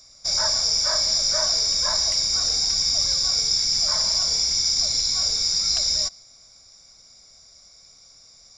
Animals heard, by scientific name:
Physalaemus cuvieri